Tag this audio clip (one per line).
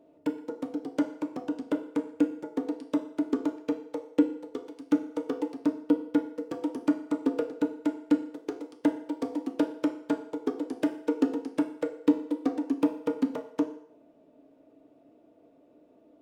environmental-sounds-research
percussion
drum
bongo